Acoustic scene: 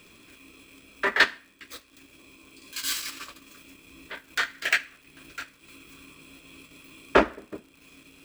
kitchen